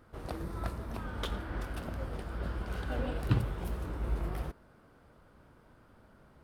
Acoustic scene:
residential area